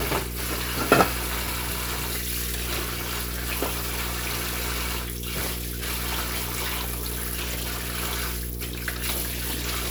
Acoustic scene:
kitchen